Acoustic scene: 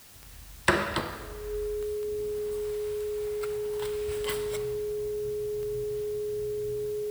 elevator